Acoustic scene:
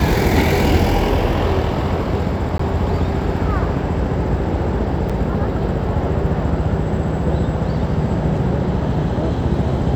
street